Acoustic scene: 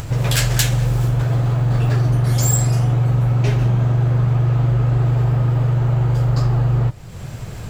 elevator